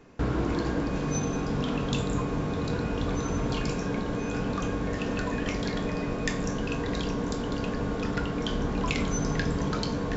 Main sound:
pump